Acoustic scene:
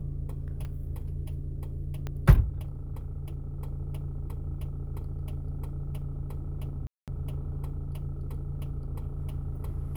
car